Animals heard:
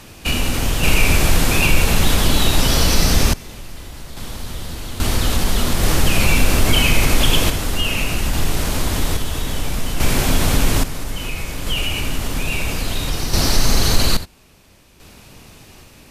American Robin, Black-throated Blue Warbler, Ovenbird, Pine Warbler, Veery